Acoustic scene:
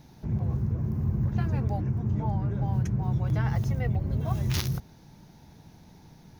car